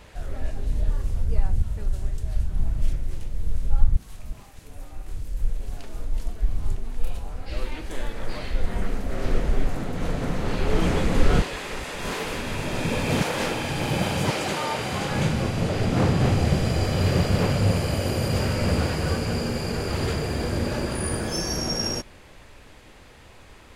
London Underground - London Bridge Station
A recording I captured from the perspective of a platform at London Bridge station underground in M/S with my sure MV88.